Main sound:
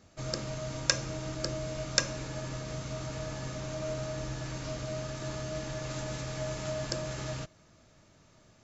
valve